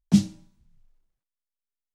Fat Snare EASY 005
This is The Fat Snare of God expanded, improved, and played with rubber sticks. there are more softer hits, for a better feeling at fills.
kit, realistic, drum, snare, fat, rubber, sticks, god